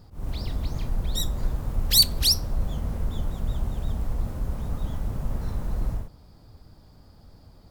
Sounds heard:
bird, wild animals, animal